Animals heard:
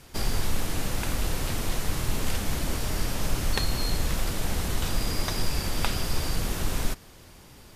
Black-throated Green Warbler, Dark-eyed Junco